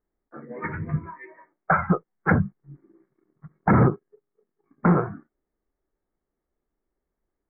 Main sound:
cough